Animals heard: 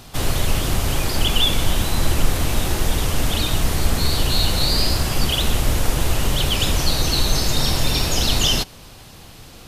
Black-throated Blue Warbler, Eastern Wood pewee, Indigo Bunting, Red-eyed Vireo